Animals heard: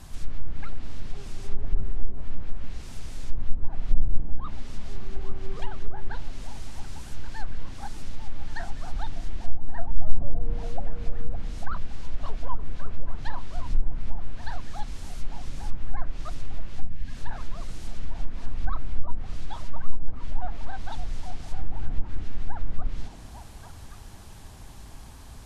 Hawaiian Petrel